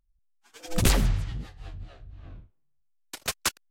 scifi sniper rifle
A sound of a sci-fi sniper rifle and reload. Made in Ableton 10 with the help of Xfer Serum and a bunch of processed and resampled oneshots (which were also made either in Serum, or Granulator, or some other processing tools).
sniper, shot, rifle, sci-fi, weapon, reload, shoot, gun